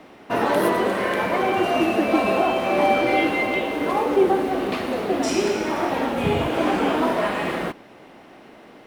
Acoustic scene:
subway station